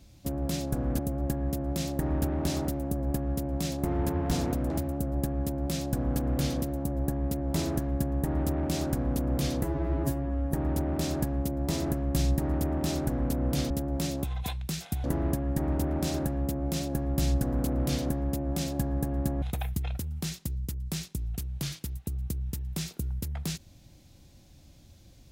golden offspring
SUN, future, radio, sounds, space, star, wave